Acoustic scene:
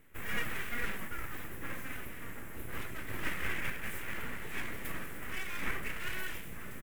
cafe